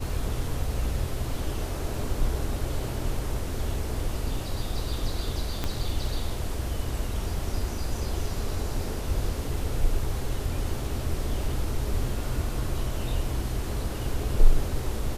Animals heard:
Nashville Warbler, Ovenbird